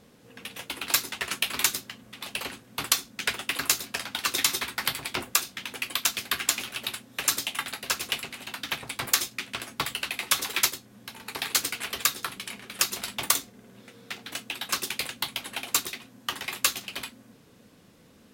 typing hyperactive
Extremely fast typing on a PC keyboard